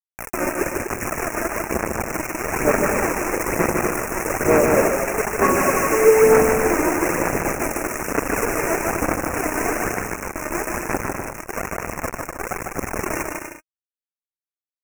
office ambience
People talking in a brazillian registry office.